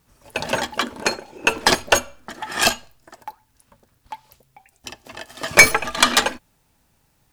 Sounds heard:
dishes and pots and pans, domestic sounds and home sounds